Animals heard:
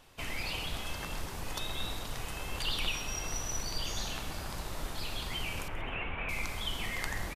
Black-throated Green Warbler, Red-breasted Nuthatch, Red-eyed Vireo, Rose-breasted Grosbeak